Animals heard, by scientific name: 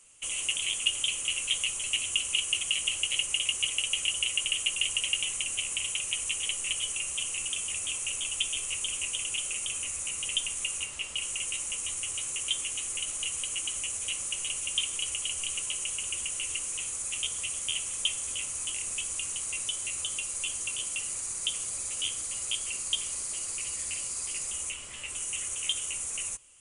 Sphaenorhynchus surdus